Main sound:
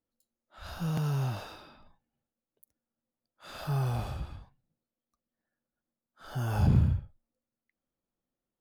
sigh